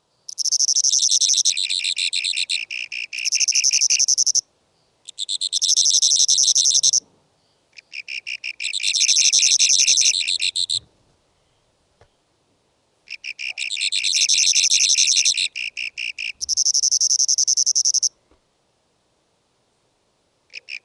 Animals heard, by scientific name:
Svercus palmetorum